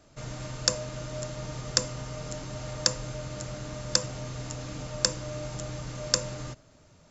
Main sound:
valve